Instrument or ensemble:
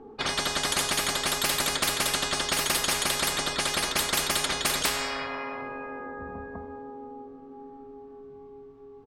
dan tranh